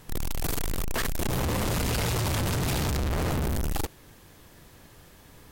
Drawers of different sizes and filled with different objects.
chlotes, drawers, sliding-drawers